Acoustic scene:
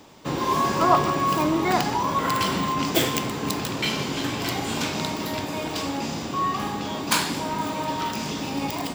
restaurant